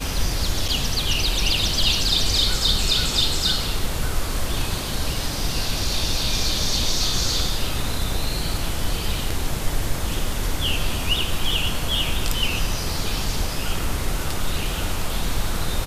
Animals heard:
American Crow, Black-throated Blue Warbler, Chestnut-sided Warbler, Ovenbird, Red-eyed Vireo, Scarlet Tanager